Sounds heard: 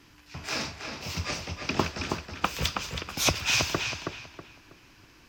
footsteps